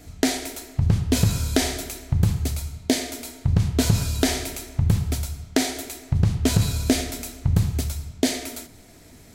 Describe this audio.
Funk Shuffle C
Funk Shuffle 90BPM
beat, drum, funk, shuffle, swing